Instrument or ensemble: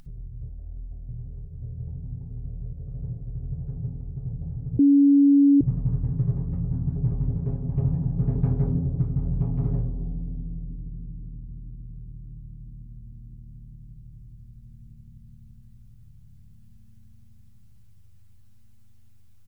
bass drum